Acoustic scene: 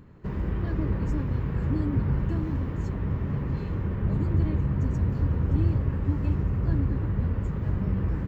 car